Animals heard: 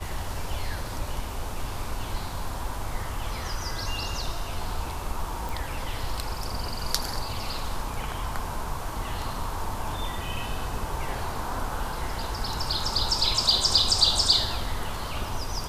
Chestnut-sided Warbler, Ovenbird, Pine Warbler, Red-eyed Vireo, Wood Thrush